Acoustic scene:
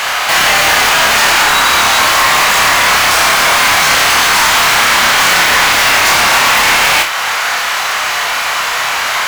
subway station